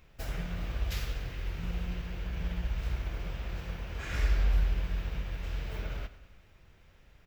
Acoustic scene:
cafe